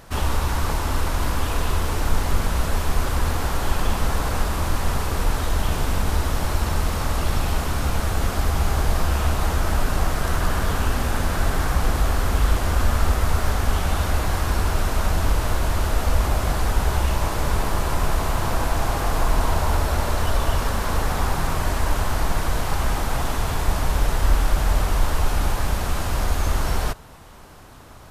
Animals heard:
Brown Creeper, Red-eyed Vireo